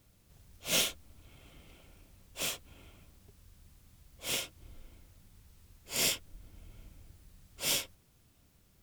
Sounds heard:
respiratory sounds